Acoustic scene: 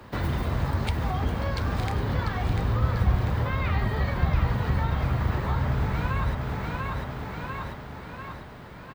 residential area